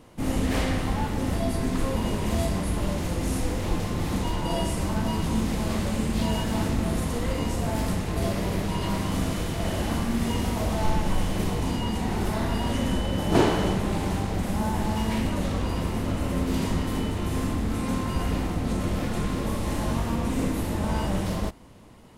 Supermarket Ambience
One minute of the ambience in the supermarket.
Supermarket, Crowd, Checking, Store, Selling, Ambience, Atmosphere